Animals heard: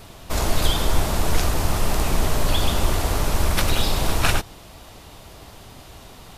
Red-eyed Vireo